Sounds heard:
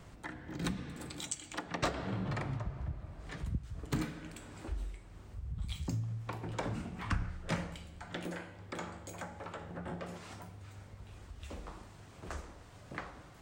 door open close, footsteps, keychain